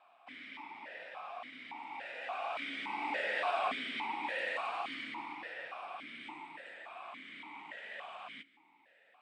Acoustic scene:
street